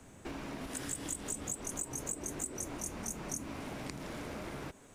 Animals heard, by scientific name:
Pholidoptera aptera